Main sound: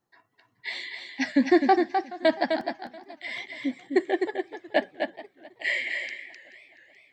laughter